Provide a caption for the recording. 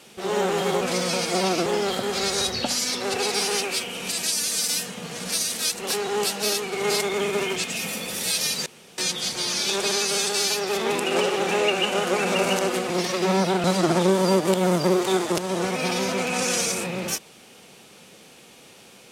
I recorded a few bees in the forest.